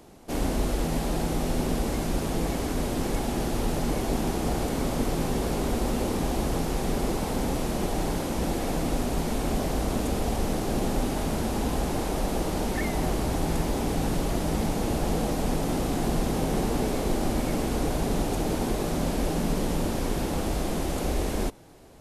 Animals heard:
unidentified bird